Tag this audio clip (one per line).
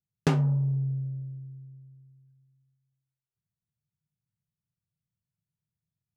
1-shot
drum
multisample
tom
velocity